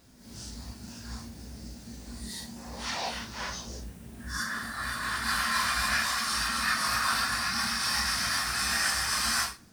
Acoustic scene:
restroom